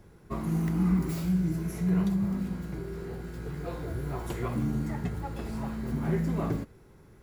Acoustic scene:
restaurant